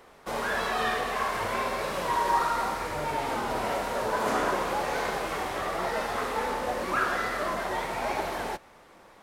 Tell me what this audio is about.
At the Swim Center, Natatorium, Berlin
Im Schwimmbad, Hallenbad, Berlin
Dans une piscine intérieure, Berlin
In una piscina coperta, Berlino
En una piscina cubertina, Berlín
family, water, pool, swimming, center, Berlin, swim, natatorium